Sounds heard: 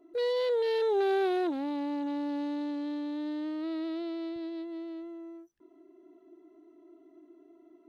singing, human voice